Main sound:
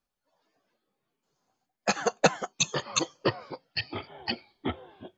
cough